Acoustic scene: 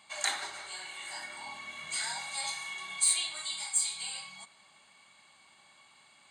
subway